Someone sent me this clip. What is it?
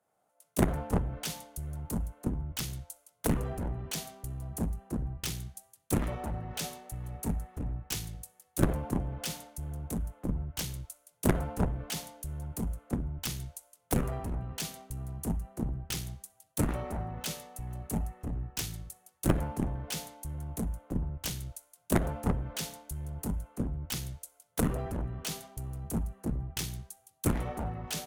Rap loops 001 simple mix 2 long loop 90 bpm
loop, piano, 90bpm, loops, 90, drums, rap, hiphop, beat, hip, hop, drum, bass, bpm